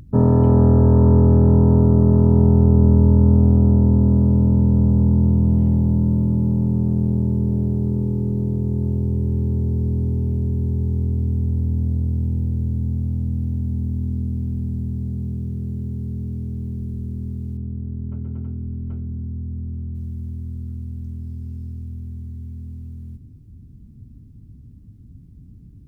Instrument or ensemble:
grand piano